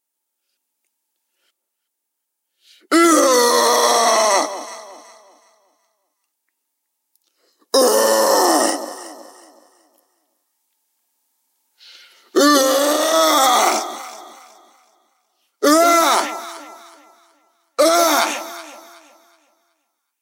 Male Aggressive Growls
I really hurt my throat doing this :P
here is several growling sounds recorded by me
Recorded with Sony HDR-PJ260V then edited with Audacity
growl, loud, voice, rock, monster, metal